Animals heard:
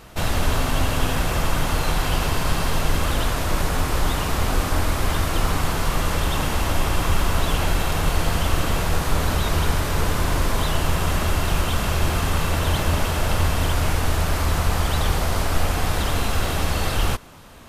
Red-eyed Vireo, White-breasted Nuthatch